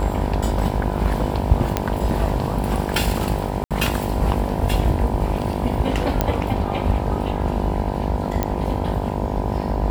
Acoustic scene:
residential area